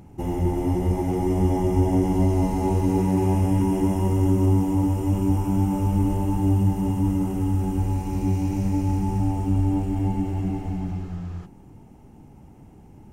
Ghost Activity 2
Ghostly moans.
Hunting trolls since 2016!
BTC: 36C8sWgTMU9x1HA4kFxYouK4uST7C2seBB
BAT: 0x45FC0Bb9Ca1a2DA39b127745924B961E831de2b1
LBC: bZ82217mTcDtXZm7SF7QsnSVWG9L87vo23
creepy, ghost, halloween, haunted, phantom, scary, spectre, spooky